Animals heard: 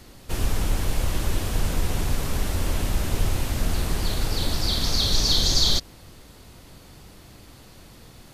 Ovenbird